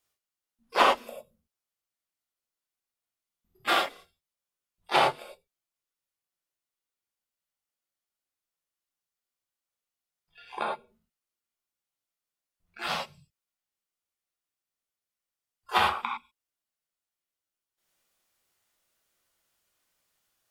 Hyacinthe jean pants zipper edited
jean pants zipper
jean, pants, zipper